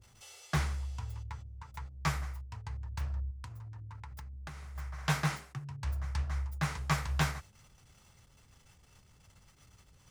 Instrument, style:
drum kit, hiphop